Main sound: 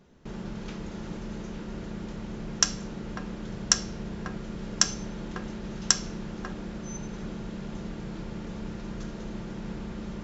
valve